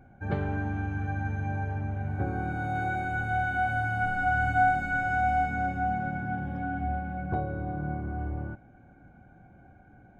BCO - Äitienpäivä '22
Melodic piano, textured strings, and ethereal vocals.
ambience, ambient, atmosphere, calm, cinematic, drifting, ethereal, harmonic, melodic, new-age, piano, relaxing